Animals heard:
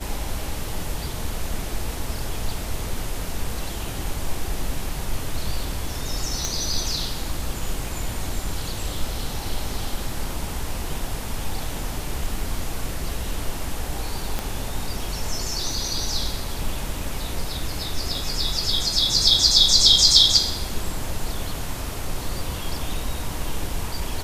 Blackburnian Warbler, Chestnut-sided Warbler, Eastern Wood pewee, Ovenbird, Red-eyed Vireo